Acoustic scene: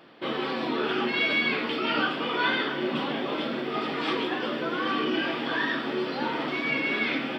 park